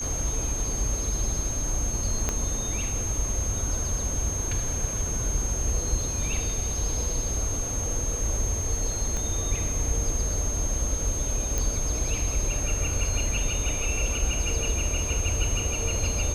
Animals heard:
Black-capped Chickadee, Great Crested Flycatcher, Northern Flicker